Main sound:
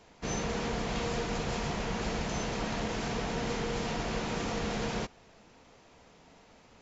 fan